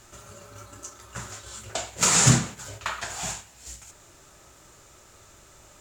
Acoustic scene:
restroom